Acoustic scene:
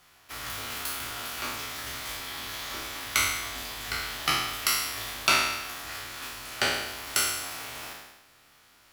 kitchen